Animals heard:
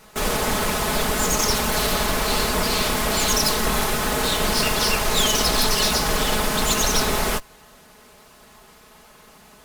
Fox Sparrow, Mountain Chickadee, Steller's Jay